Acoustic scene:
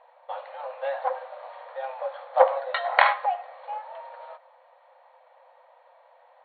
restaurant